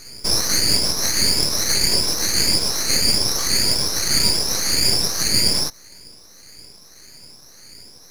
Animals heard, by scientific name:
Cicada orni